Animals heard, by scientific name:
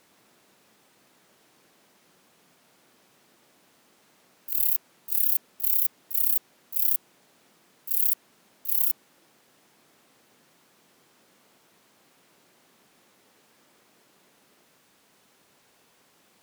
Rhacocleis buchichii